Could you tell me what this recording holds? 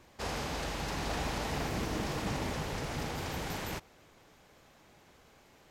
traffic heavy street cuba
Lots of throaty cars (vintage and otherwise) and trucks passing by a busy industrial street in Havana.
cars, traffic